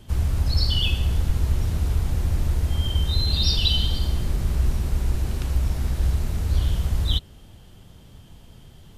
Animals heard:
Red-eyed Vireo